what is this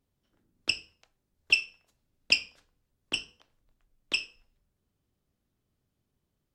Shoes stepping on a tiled floor. A loud squeaky sound is made as the shoes step on the floor. Recorded with a zoom H6 and a stereo microphone (Rode NTG2).
feet, floor, shoes, squeaking, squeaks, squeaky, stepping, tiles